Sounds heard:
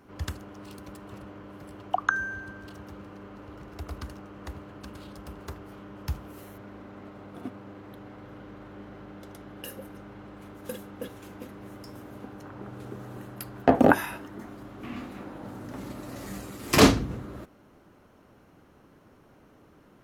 keyboard typing, phone ringing, window open close